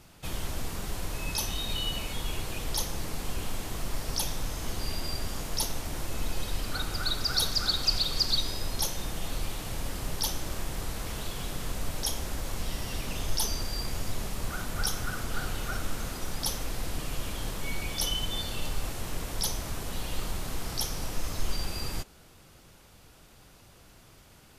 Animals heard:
American Crow, Black-throated Green Warbler, Hermit Thrush, Ovenbird, Red-eyed Vireo, Unknown Mammal